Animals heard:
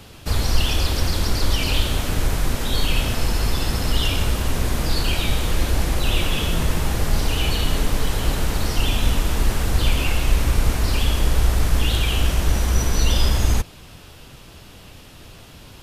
Black-throated Green Warbler, Ovenbird, Pine Warbler, Red-eyed Vireo